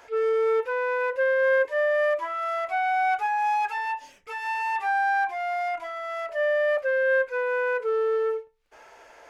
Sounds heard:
wind instrument and woodwind instrument, musical instrument, music